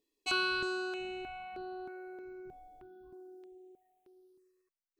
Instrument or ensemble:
harpsichord